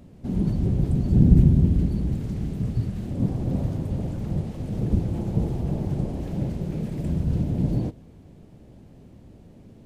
AMBIENT LOOP - Perfect Spectacular Hi-Quality Rain + Thunderstorm 001
A longer seamless loop of thunder and lightning that crackles, booms and rumbles. Very heavy bass and extremely high quality audio. Recorded with a H4 Handy Recorder.